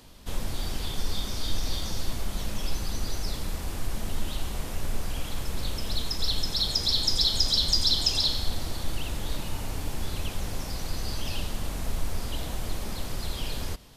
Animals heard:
Chestnut-sided Warbler, Ovenbird, Red-eyed Vireo